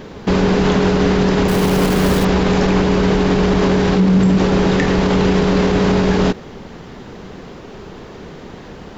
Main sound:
pump